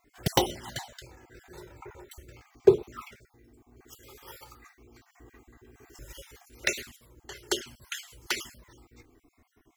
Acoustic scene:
kitchen